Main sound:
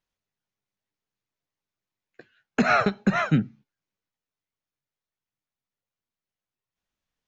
cough